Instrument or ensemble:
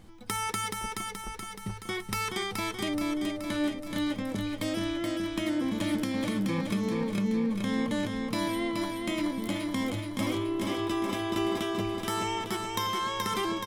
acoustic guitar